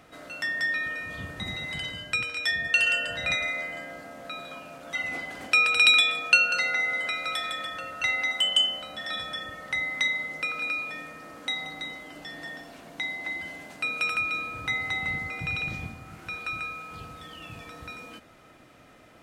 Garden chimes
Early March in South Yorkshire, close to the Moors of the Pennines. You may hear some of the wind noise as well as some of the garden birds in the background.
breeze, chimes, field-recording, rural-garden, sparrows